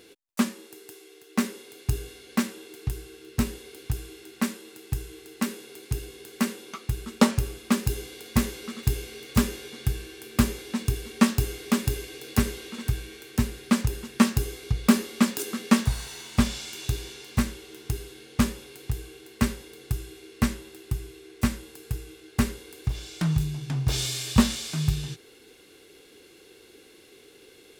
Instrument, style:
drum kit, rock